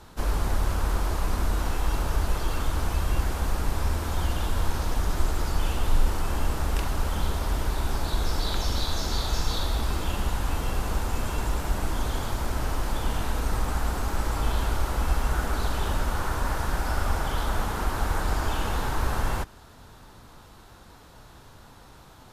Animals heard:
American Crow, Golden-crowned Kinglet, Ovenbird, Red-breasted Nuthatch, Red-eyed Vireo